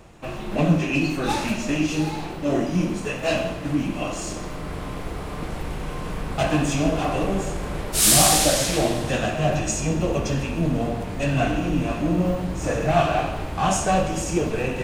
MTA Platform Announcement in Spanish
NYC subway platform, MTA announcement in Spanish (IRT line, downtown, likely Chambers Street Station).
*Rights to use the announcement portion of this audio may need to be obtained from the MTA and clearance from the individual making the announcement.